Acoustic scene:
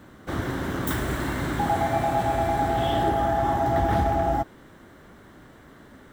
subway